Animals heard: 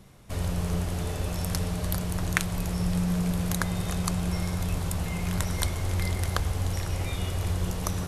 Blue Jay, Wood Thrush